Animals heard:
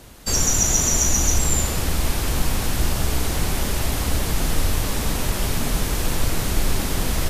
Winter Wren